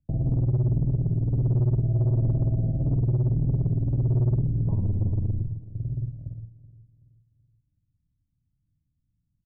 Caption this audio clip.
pad 009 deepspace hammered acoustics
deep pad sounds based on mallet sounds, physical modelling